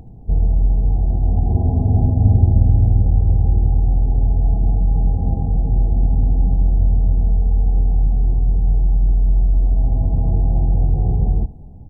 Atmospheric Rumble Drone
Just an Ambient Track that I made for a short film of mine. Not really a musician or anything but I just thought I'd share.